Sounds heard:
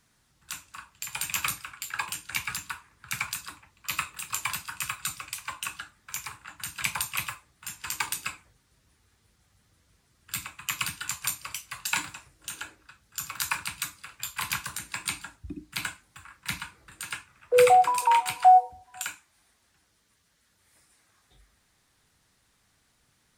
keyboard typing, phone ringing